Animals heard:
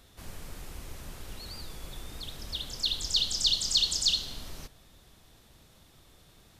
Black-throated Blue Warbler, Eastern Wood pewee, Ovenbird